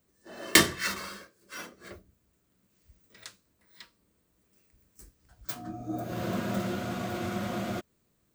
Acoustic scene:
kitchen